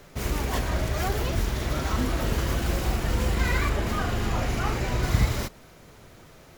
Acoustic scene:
residential area